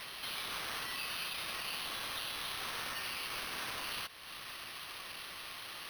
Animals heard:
Red-eyed Vireo, Wood Thrush